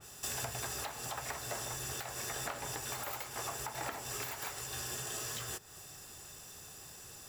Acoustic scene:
kitchen